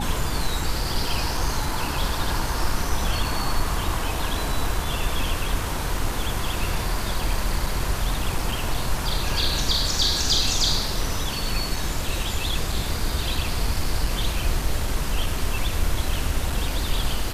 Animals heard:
Black-capped Chickadee, Black-throated Blue Warbler, Black-throated Green Warbler, Blackburnian Warbler, Ovenbird, Pine Warbler, Red-eyed Vireo